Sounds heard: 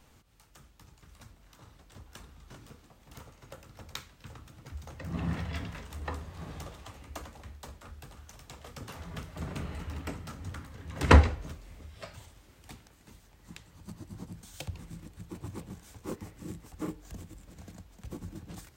keyboard typing, wardrobe drawer open close